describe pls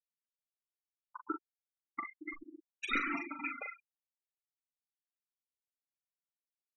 Aluminium Cans Tipped
A stereo recording of aluminium beer cans being tipped on a carpeted floor ready to be crushed by feet. Rode NT4 > FEL battery pre-amp > Zoom H2 line in.
aluminium, beer-cans, cans, crash, falling, metallic, stereo, tinnies, tipped, tubes, xy